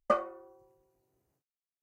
Metal Timbale left open 025
drum, garage, god, home, kit, real, record, timbale, trash